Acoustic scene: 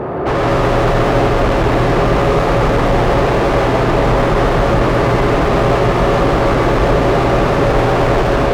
elevator